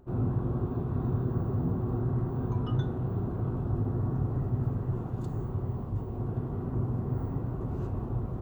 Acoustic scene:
car